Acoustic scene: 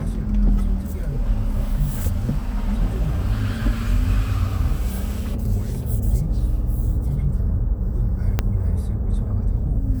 car